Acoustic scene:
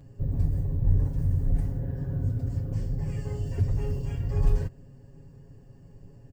car